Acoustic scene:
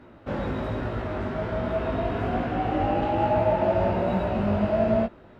subway station